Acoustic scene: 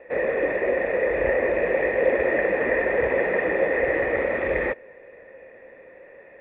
park